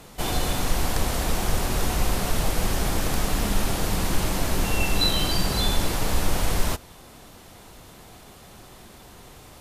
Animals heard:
Hermit Thrush